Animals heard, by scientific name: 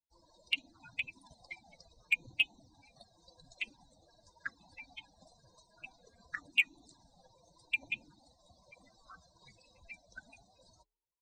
Boana bischoffi, Sphaenorhynchus surdus